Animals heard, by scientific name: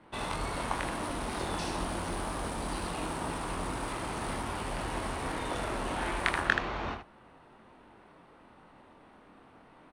Okanagana rimosa